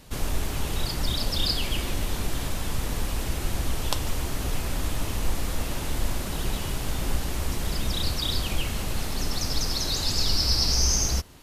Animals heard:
Black-throated Blue Warbler, Chestnut-sided Warbler, Mourning Warbler